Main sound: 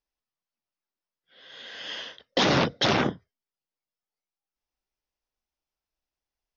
cough